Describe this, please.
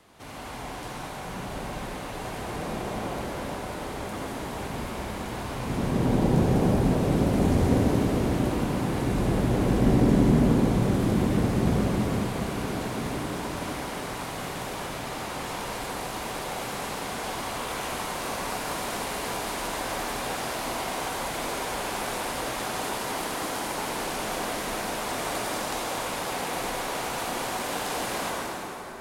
session of heavy rain and thunders at the city